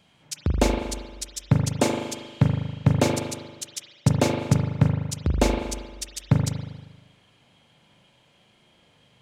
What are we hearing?
l4dsong loop couplet
More sophisticated version of the couplet / break drumloop
bass, drum, hiphop, loop, rythm, samples, tr808